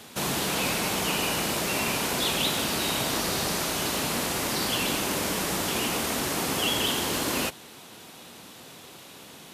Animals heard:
American Robin, Black-throated Blue Warbler, Red-eyed Vireo